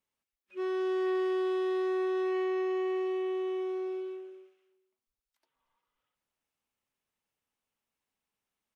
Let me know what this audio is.
Sax Tenor - F#4
Part of the Good-sounds dataset of monophonic instrumental sounds.
instrument::sax_tenor
note::F#
octave::4
midi note::54
good-sounds-id::5020
neumann-U87, good-sounds, Fsharp4, single-note, sax, multisample, tenor